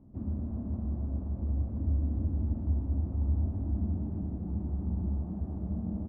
archi soundscape cavern3
Instances of Surge (Synth) and Rayspace (Reverb)
Sounds good for cavern soundscapes.
ambience, cave, ambient, air, atmosphere, airflow